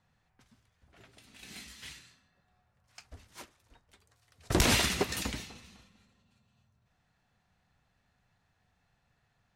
axe chops smashes wood metal grill trailer rv walls and debris glass chunky
walls, debris, metal, chunky, trailer, smashes, rv, axe, grill, chops, wood, glass